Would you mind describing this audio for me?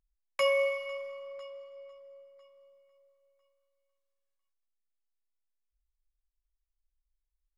A game/computer pick-up/notification